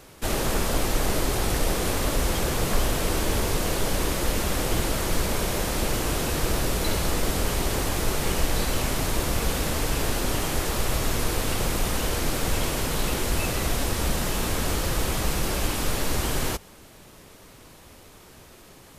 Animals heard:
Black-headed Grosbeak